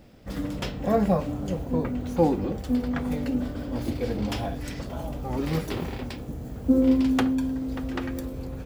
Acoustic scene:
restaurant